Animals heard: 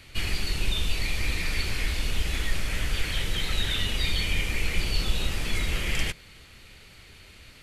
Apapane, Omao